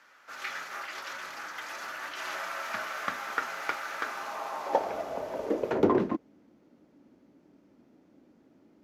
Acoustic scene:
kitchen